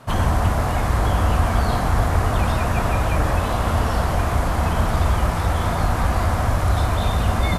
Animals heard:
Baltimore Oriole, Song Sparrow